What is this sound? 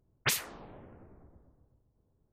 FX whip with reverb and short delay. It's a completely artificial sound made in Adobe Audition.
fx-whip, whip